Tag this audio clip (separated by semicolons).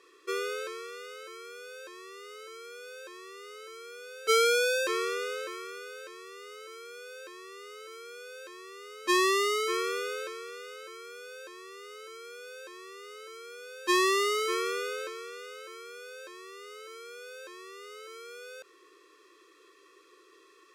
cell; cell-phone; cellphone; mojo; phone; ring; ringtone